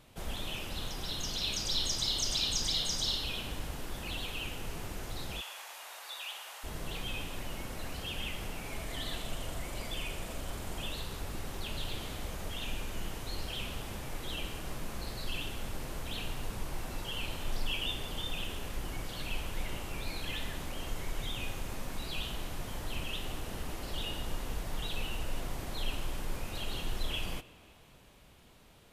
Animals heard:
Ovenbird, Red Squirrel, Red-eyed Vireo, Rose-breasted Grosbeak